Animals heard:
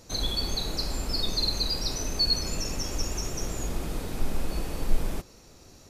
Black-throated Green Warbler, Hermit Thrush, Northern Flicker, Winter Wren